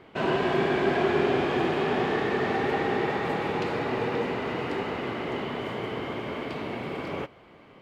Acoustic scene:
subway station